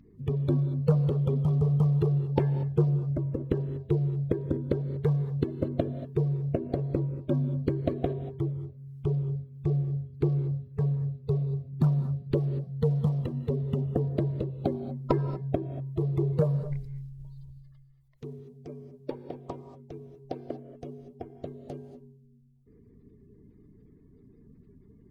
I am recording this drum's resonance mainly for an ebay post....not sure if i can embed on ebay.
I like the drum but I have too many drums.
1 drum appears to be a lone tabla drum longing for a partner and a drummer who knows how to play it the :"right way"... here I appear to be falling into mostly simplistic rhythms that are intermittant....peace....
drum, inexperienced, random, resonance, tabla, vibration